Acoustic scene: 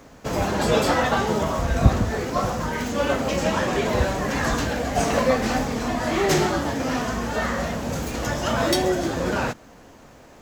restaurant